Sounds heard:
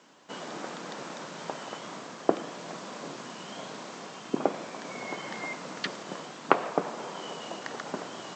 fireworks, explosion